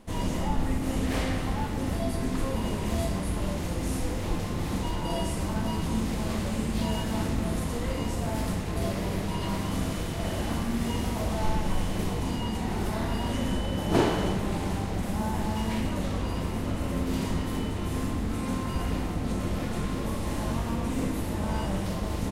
Supermarket Ambience
One minute of the ambience in the supermarket.
Supermarket, Crowd, Checking, Store, Selling, Ambience, Atmosphere